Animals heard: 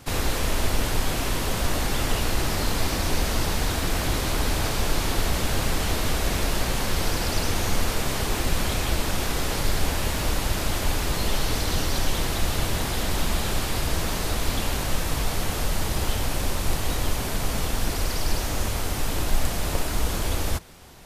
Black-throated Blue Warbler